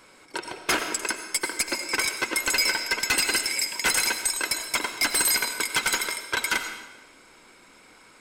Sounds For Earthquakes - Cutlery Metal
I'm shaking some cutlery around. Recorded with Edirol R-1 & Sennheiser ME66.